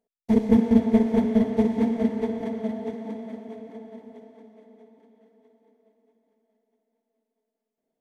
ae ominousPulse 140bpm
echo, freed, portraits-of-a-woman, pulse, stab